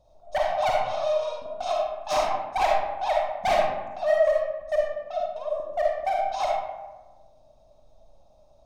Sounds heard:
bark, dog, domestic animals and pets, animal